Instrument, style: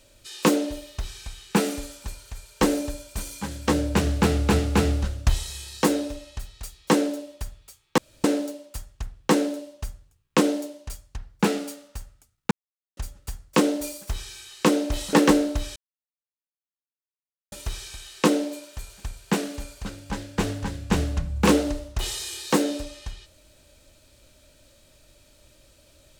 drum kit, rock